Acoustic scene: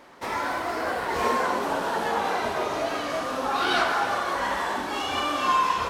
crowded indoor